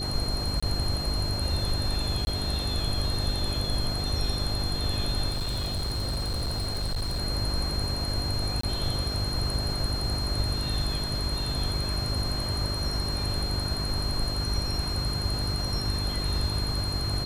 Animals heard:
Blue Jay, Red-winged Blackbird